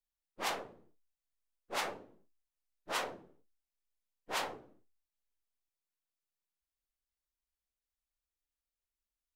f Synth Whoosh 17
Swing stick whooshes whoosh swoosh